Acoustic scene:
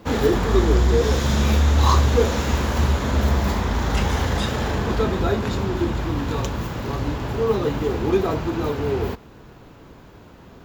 street